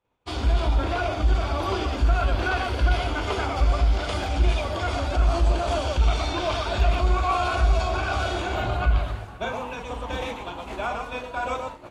domingo familiar por la educacion 01 - quien mato a gaete
quien mato a gaete - mauricio redoles